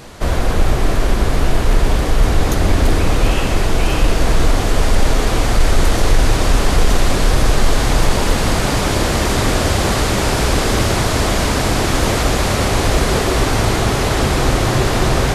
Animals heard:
Great Crested Flycatcher